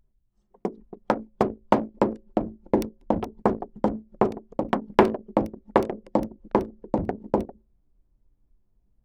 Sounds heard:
run